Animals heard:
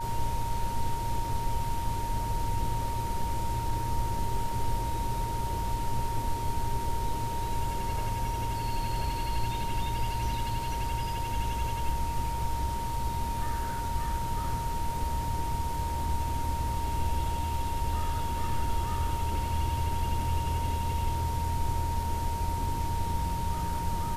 American Crow, Red-breasted Nuthatch, Winter Wren